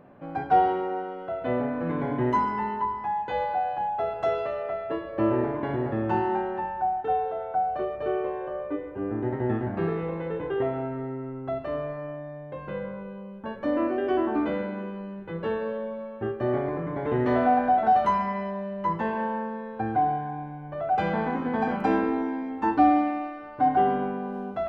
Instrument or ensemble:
solo piano